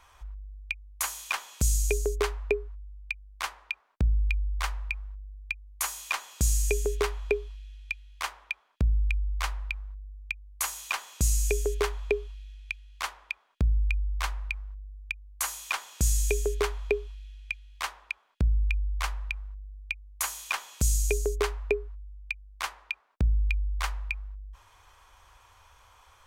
TR-808 Beat 2 xBPM
TR-808 track from a song I wrote. There are some silent bars. Enjoy!
127, 127bpm, 4, beat, bpm, electronic, equals, good, house, plus, snapple, snickerdoodle, tr-808